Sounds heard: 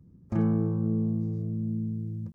electric guitar, strum, guitar, plucked string instrument, musical instrument, music